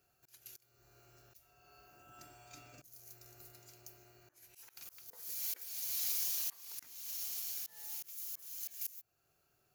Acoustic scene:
kitchen